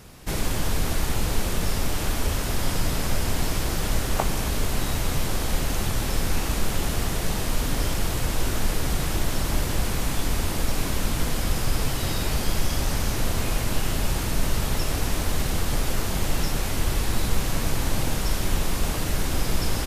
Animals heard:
Black-throated Blue Warbler, Pine Warbler